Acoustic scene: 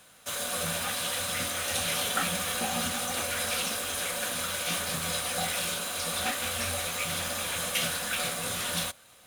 restroom